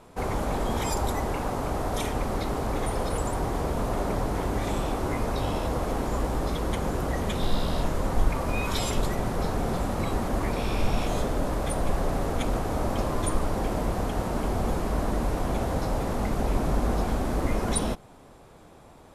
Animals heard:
Common Grackle, Red-winged Blackbird, unidentified bird